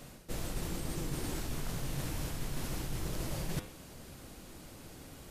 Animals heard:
Blackburnian Warbler